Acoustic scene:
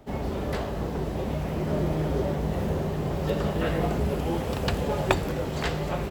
street